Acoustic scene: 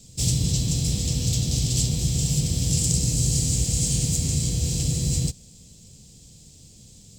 subway